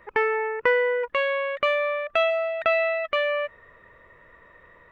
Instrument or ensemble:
electric guitar